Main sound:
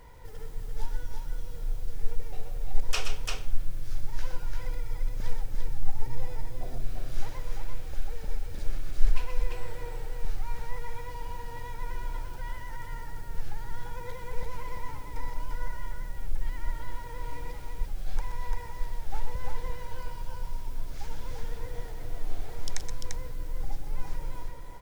mosquito